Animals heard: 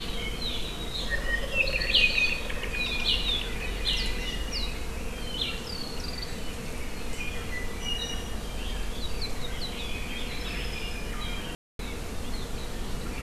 Apapane